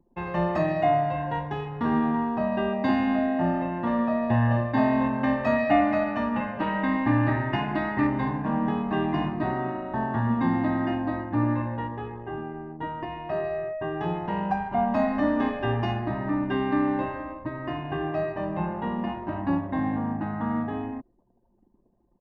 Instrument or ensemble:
solo piano